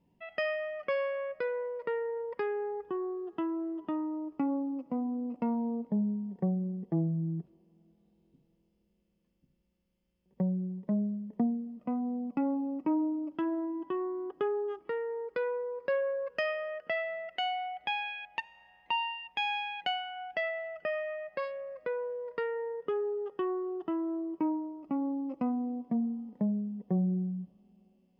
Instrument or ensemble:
electric guitar